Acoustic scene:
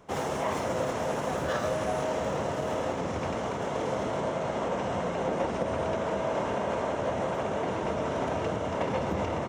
subway